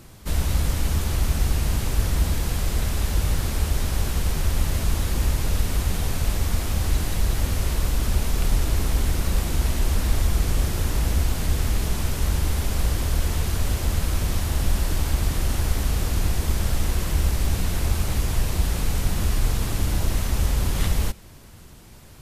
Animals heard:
Red Crossbill